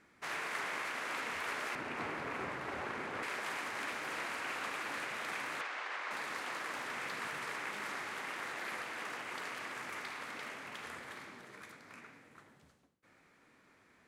This was recorded with a Zoom in a philharmonie concert.
orchestra, crowd, applaus